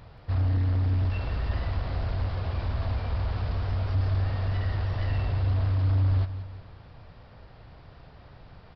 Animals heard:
Blue Jay